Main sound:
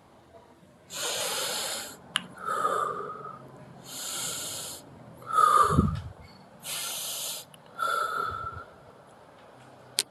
sigh